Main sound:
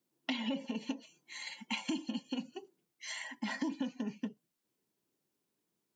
laughter